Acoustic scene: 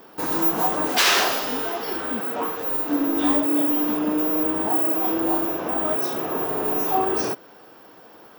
bus